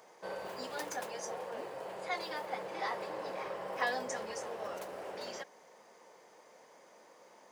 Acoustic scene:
bus